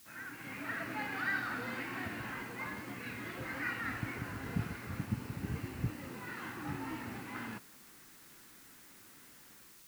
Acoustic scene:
park